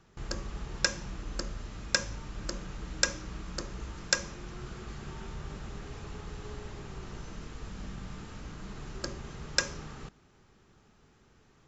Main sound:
valve